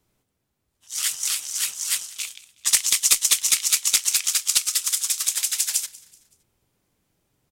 Small Bamboo Maraca
Bamboo, maraca, percussion, shake, Small, toy, wood, wooden